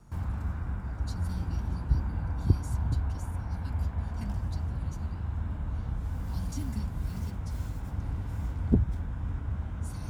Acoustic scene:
car